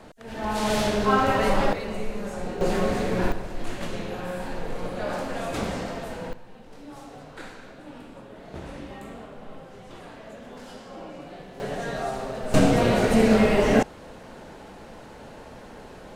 Interior ambience UPF library Poblenou Campus
interior, library, Poblenou, Campus